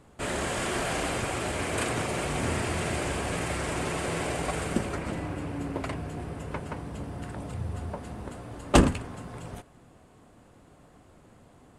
Pulls up and Parks Car
Car pulling up
car, vehicle, engine